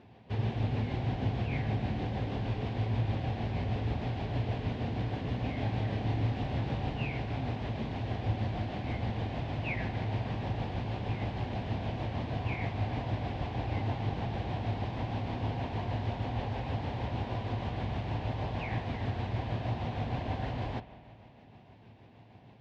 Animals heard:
Veery